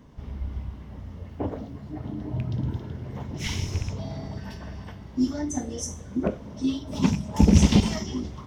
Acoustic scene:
bus